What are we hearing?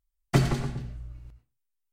The sound of a metal ladder hitting a wood plank. It can also be described sound as a metal or wooden door closing. There is some reverb and equalization added.
Recorded with a simple Coolerstorm Ceres 500 microphone.